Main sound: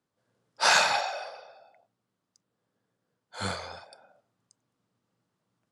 sigh